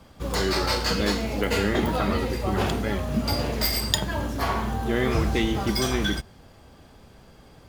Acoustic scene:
restaurant